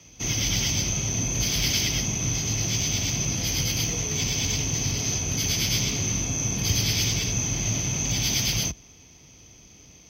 Nightime Noises - Outside
Sounds of insects and crickets at night. Recorded after a rain. Distant sounds of music from restaurant patio and road noise.
Recorded with Zoom H2.
ambiance, crickets, field-recording, insects, nature, night, summer